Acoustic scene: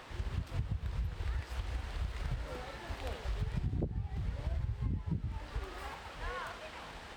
park